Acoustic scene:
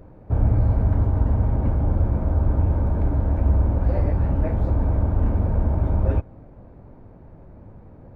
bus